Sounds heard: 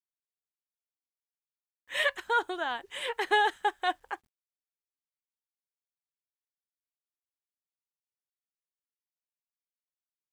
chuckle and chortle, laughter, human voice